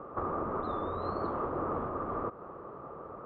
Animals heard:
Blue-headed Vireo, Eastern Wood pewee